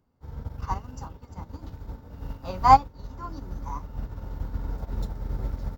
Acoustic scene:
bus